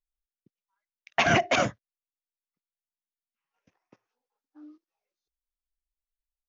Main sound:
cough